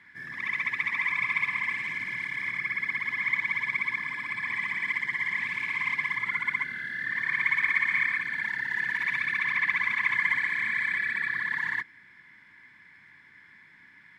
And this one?
Frogs Toads April 10 2017
Five minutes of frogs and toads singing on a warm spring night in Illinois. Halfway through, I clap and whistle to stop the frogs, but the toads keep singing, so there is a part in the middle with only toads before the frogs start up again. Recorded with an iPhone 4 at close range. Surprisingly good quality, I think.